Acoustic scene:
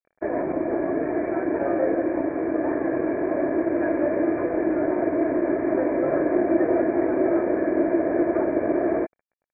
subway station